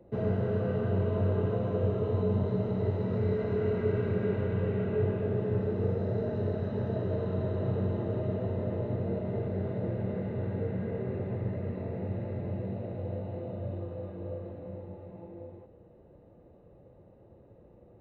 A snippet of vocal convolved with weird flowing granular sounds.